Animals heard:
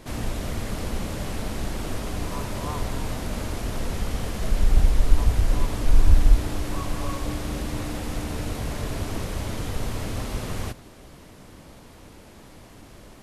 Canada Goose